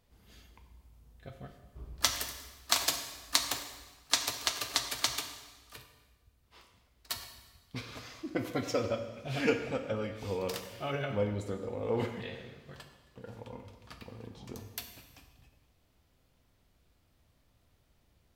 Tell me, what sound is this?
Clicking of an old typewriter with a roll and ding at the end